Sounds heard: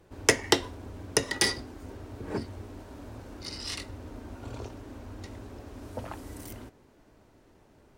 cutlery dishes